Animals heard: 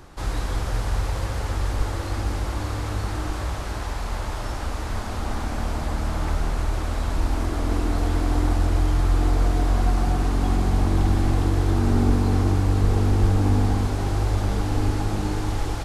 Gray Catbird